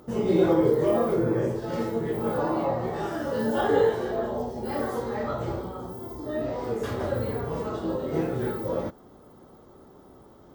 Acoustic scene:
crowded indoor